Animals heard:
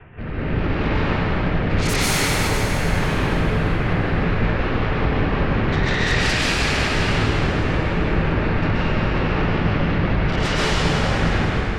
Black-and-white Warbler, Black-throated Green Warbler, Hermit Thrush